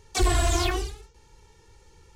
Phasing Beam Variation 01
Used FL-Studio 6 XXL for this sound.
Just modified the "Fruity Kick" plugin and Modified it with lots of Filters,Phasing and Flange effects.
This Sample comes in 3 variations.